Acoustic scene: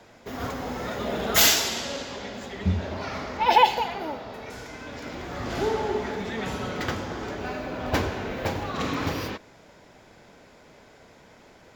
crowded indoor